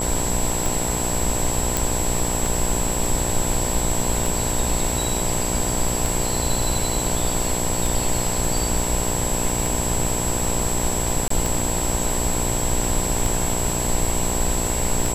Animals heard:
Winter Wren